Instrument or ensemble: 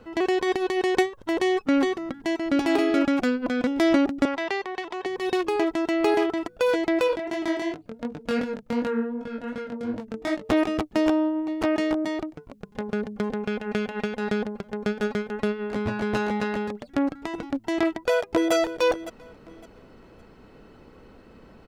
acoustic guitar